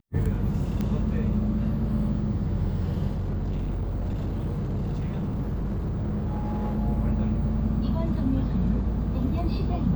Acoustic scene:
bus